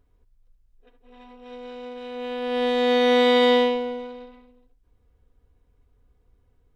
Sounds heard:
bowed string instrument, musical instrument, music